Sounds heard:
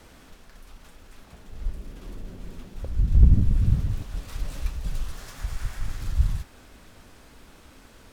rain, water